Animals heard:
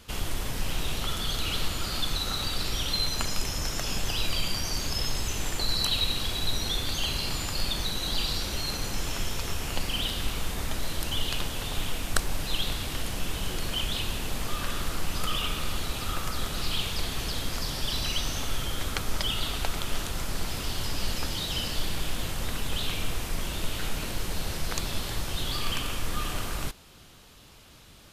American Crow, Black-throated Blue Warbler, Ovenbird, Red-eyed Vireo, Winter Wren